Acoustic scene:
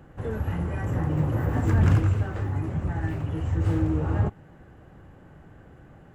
bus